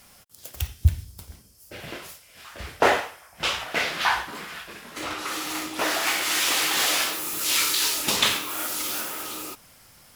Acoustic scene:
restroom